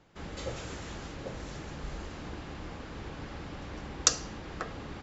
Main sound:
valve